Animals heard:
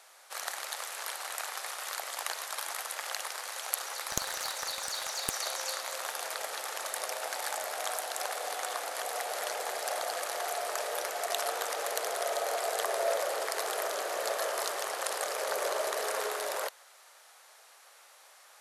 Ovenbird